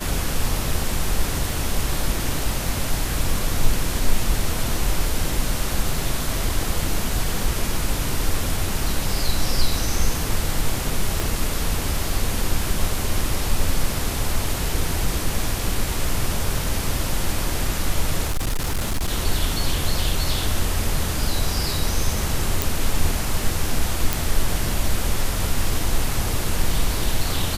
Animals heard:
Black-throated Blue Warbler, Ovenbird